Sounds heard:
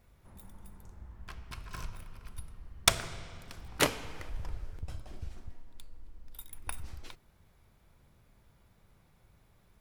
slam, door, domestic sounds and home sounds